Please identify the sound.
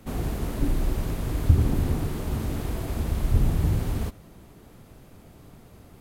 A song is playing on a neighbours radio, a severe rain is falling, a blackbird is singing and above all a thunder strikes and rolls. Recorded in the evening of the 8th of June 2007 in Amsterdam with an Edirol R09 in the hammock on my balcony.
field-recording, nature, noise, rain, street-noise, thunder